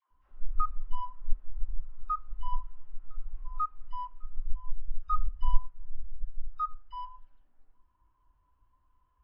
pedestrian crossing signal in miyoshi city, tokushima, japan